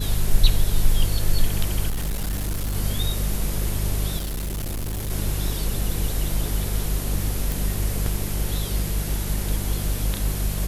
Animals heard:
Hawaii Amakihi